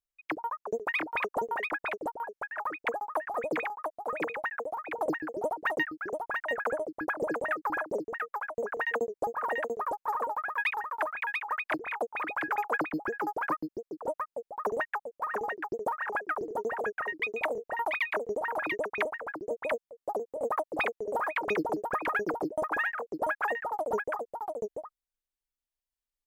Arpio5 Synth Arpeggiator